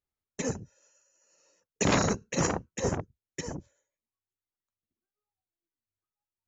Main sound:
cough